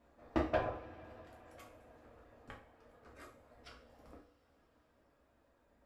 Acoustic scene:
kitchen